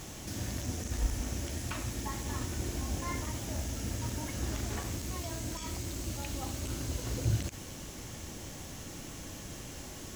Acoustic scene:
crowded indoor